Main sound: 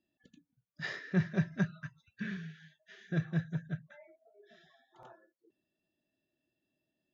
laughter